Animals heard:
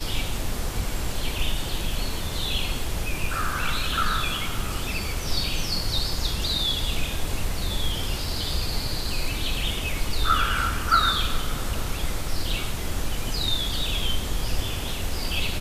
American Crow, American Robin, Cedar Waxwing, Eastern Wood pewee, Louisiana Waterthrush, Pine Warbler, Red-eyed Vireo, Red-winged Blackbird